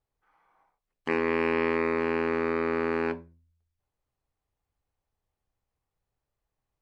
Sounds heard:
wind instrument and woodwind instrument, musical instrument, music